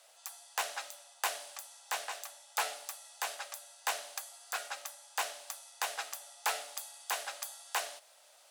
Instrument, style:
drum kit, rock